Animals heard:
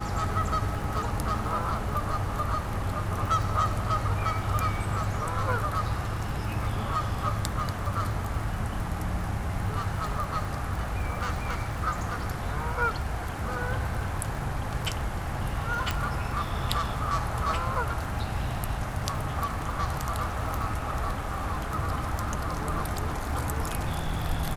Black-capped Chickadee, Canada Goose, Common Grackle, Red-winged Blackbird, Tufted Titmouse